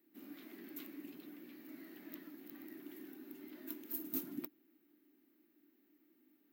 Seagulls and Rigging Sounds
Sea gulls crying calls. Wind slapping rigging against ship masts, tools running in the distance.
Recorded at Fambridge Yacht Haven, Essex using a Canon D550 camera.
power-tools, rigging, rhythm, sea, field-recording, repeat, boat, wind, song, marine, yaght, ship, slap, bird, mast, yard